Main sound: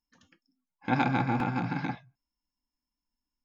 laughter